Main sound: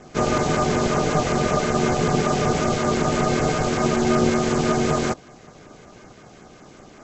fan